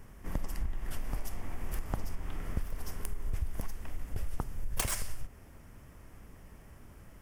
Men shoes - walking
foley, foot, step, walk